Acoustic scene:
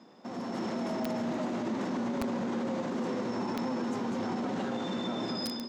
subway